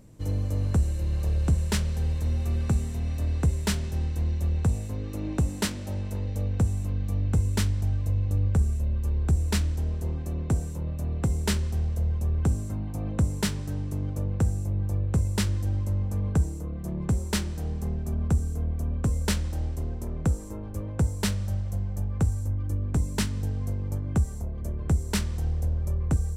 This is a trap infused synthwave 16 bar loop which I did with no purpose, so maybe you can find it useful for your #cyberpunk or #gaming project. Enjoy!